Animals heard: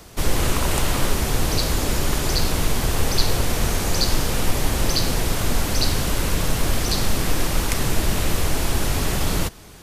Least Flycatcher